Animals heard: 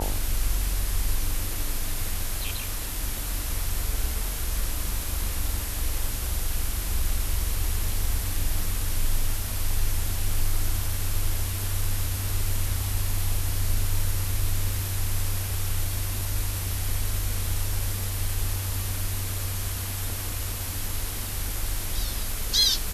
Eurasian Skylark, Hawaii Amakihi